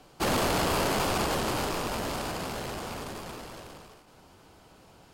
large destruction01
army, artillery, bomb, boom, destruction, explosion, explosive, game, games, military, video, war